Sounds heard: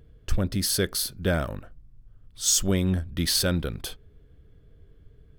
male speech and man speaking, speech, human voice